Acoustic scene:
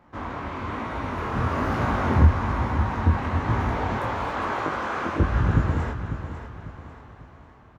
street